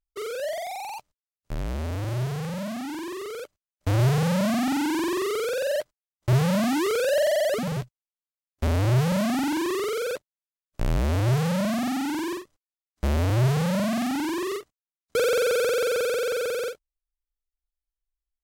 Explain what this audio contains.
classic 8 bit SFX I made for a video game animation. At then end there's a bunch of sweeps as I tried to record the exact sweep I needed.
Coins, jumps, sweeps, sparkles, running
video, jumps, 8, game, running, nes, tones, bit, coins